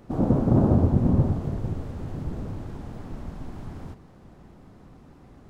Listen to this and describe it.
Windy Stormy night
Almost stormy night in Texas. Small rolling thunder. Wind in trees. Some crickets. A distant fire truck and wind chimes. A few gust of wind blow on the microphone, but mostly clean. Zoom H4 - some microphone knocks cleaned up in Audition.